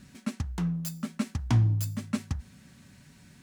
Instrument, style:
drum kit, latin